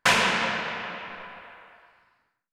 Aigu loin short04
Stereo ORTF recorded with a pair of AKG C451B and a Zoom H4.
It was recorded hitting different metal stuffs in the abandoned Staub Factory in France.
This is part of a pack entirely cleaned and mastered.
drum, field-recording, hit, industrial, metal, metallic, percussion, percussive, staub